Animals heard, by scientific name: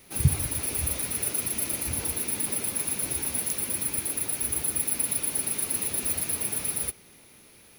Tettigonia viridissima